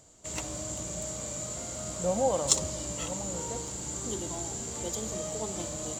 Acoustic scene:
cafe